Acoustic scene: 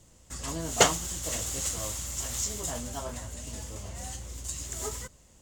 restaurant